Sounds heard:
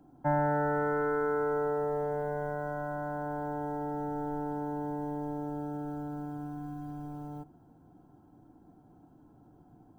piano, keyboard (musical), musical instrument, music